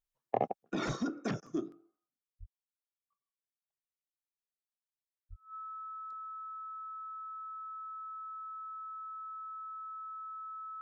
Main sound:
cough